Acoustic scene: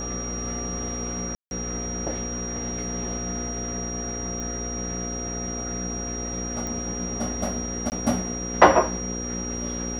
kitchen